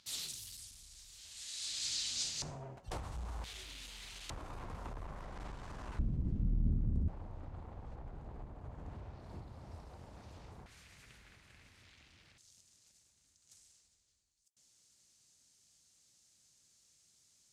Huge rocket motor startup
This is a sound of a huge and heavy rocket starting up and lifting off.